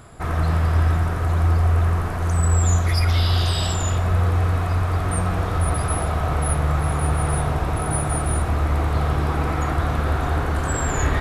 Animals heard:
Red-winged Blackbird, Tufted Titmouse